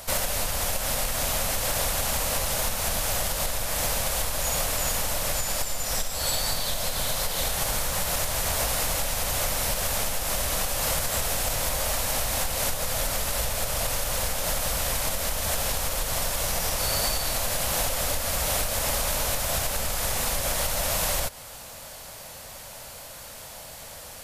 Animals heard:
Black-throated Green Warbler, Golden-crowned Kinglet, Ovenbird